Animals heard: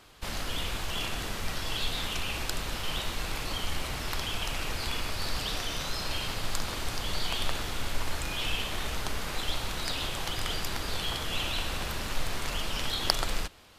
Eastern Wood pewee, Red-eyed Vireo